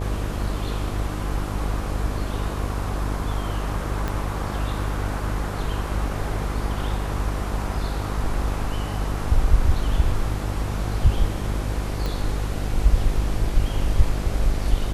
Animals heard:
Red-eyed Vireo